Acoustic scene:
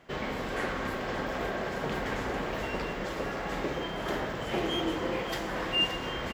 subway station